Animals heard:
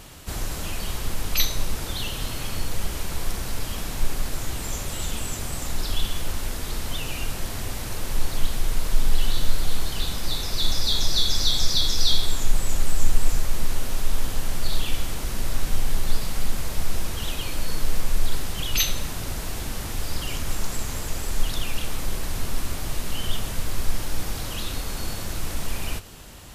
Blackburnian Warbler, Hairy Woodpecker, Ovenbird, Red-eyed Vireo